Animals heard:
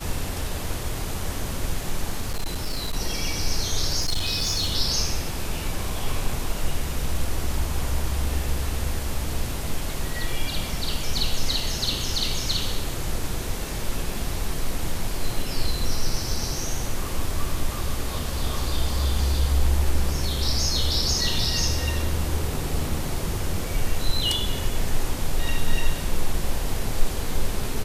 American Crow, American Robin, Black-throated Blue Warbler, Blue Jay, Common Yellowthroat, Ovenbird, Wood Thrush